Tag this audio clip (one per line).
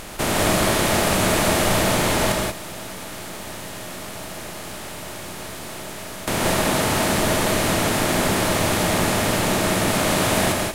water
field-recording
waves
beach
ocean